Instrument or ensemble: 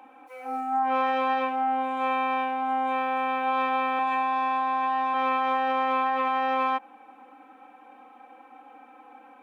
baroque tenor recorder